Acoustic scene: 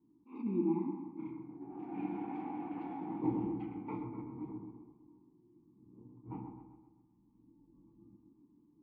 elevator